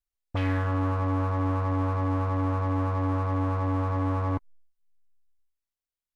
SW-PB-bass1-F#2
This is the first of five multi-sampled Little Phatty's bass sounds.
envelope, fat, bass, moog, analog